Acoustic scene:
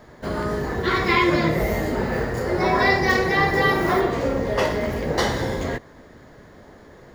cafe